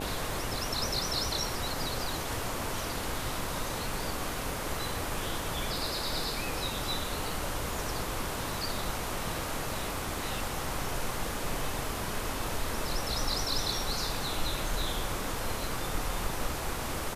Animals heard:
Fox Sparrow, MacGillivray's Warbler, Mountain Chickadee, Red-breasted Nuthatch